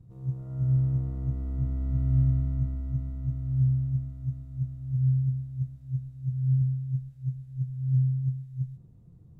C2 This is a multisample of a wobbly sweeping patch i made with my SY35 a few years back. Interesting rhythmic textures are created when several notes are held together
lfo, pad, rhythmic, sweep, synth, texture, warm